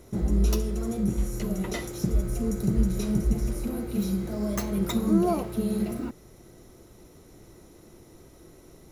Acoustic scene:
restaurant